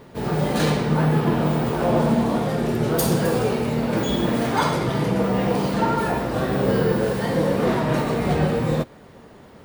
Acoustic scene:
crowded indoor